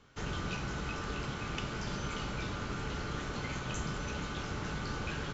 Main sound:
pump